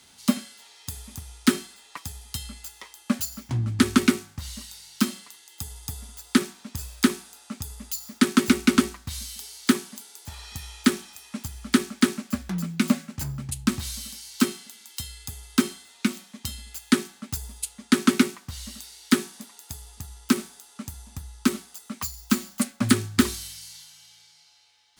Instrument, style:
drum kit, neworleans